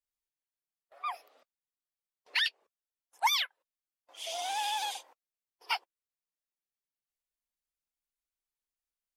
Some random sounds I recorded when I got bored. I was randomly speeding up videos which I did in Windows Movie Maker and recorded bits in my recorder that I find kinda cute or funny.